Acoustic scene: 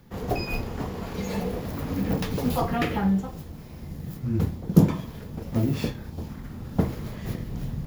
elevator